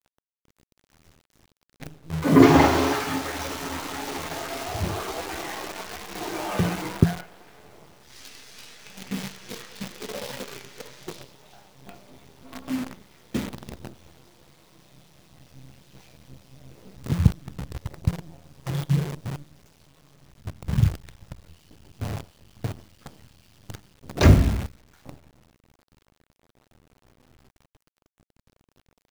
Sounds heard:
door open close, footsteps, running water, toilet flushing